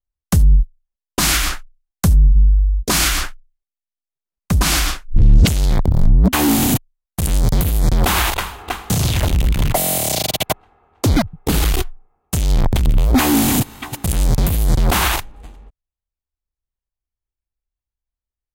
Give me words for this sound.
GlitchDub1 140bpm
a little piece i composed while experimenting with some concepts.
the idea came from using only 2 samples in the whole piece. so everything you hear is made with the two samples (kick and snare, both built from scratch) you hear in the beginning.
The piece gets progressively more intense and processed, so its pretty easy to sample the basic drums and some other effective stuff.